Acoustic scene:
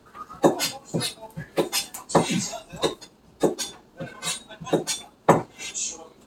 kitchen